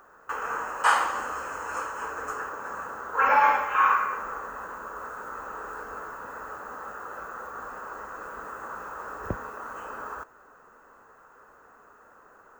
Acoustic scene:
elevator